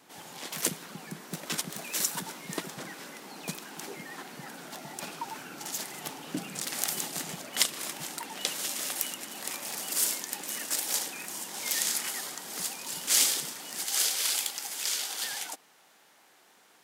Girafe-En train de manger+amb oiseaux
A giraffe which is eating in Tanzania recorded on DAT (Tascam DAP-1) with a Sennheiser ME66 by G de Courtivron.
africa, eating, giraffe